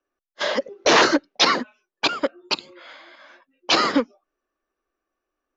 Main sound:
cough